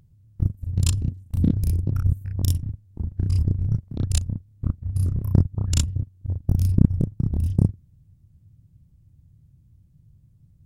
Weird Alien Static 1
This was made from the "Creepy Background Noise 1" I believe and was sped up and HIGHLY altered to sound like this.
abstract, alien, digital, electric, electronic, future, glitch, noise, radio, sci-fi, space, strange, weird